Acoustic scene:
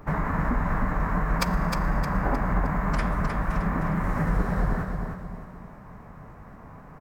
residential area